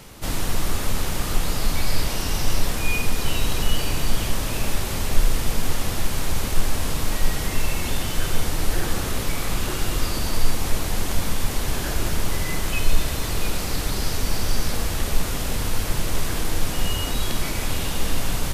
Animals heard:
Hermit Thrush, Northern Parula, Red-winged Blackbird, Scarlet Tanager